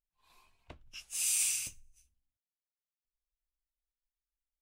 A bicycle pump recorded with a Zoom H6 and a Beyerdynamic MC740.